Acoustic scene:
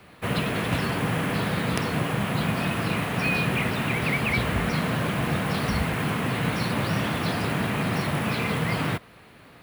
park